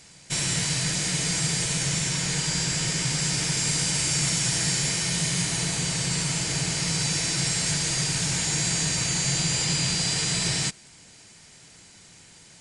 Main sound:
airplane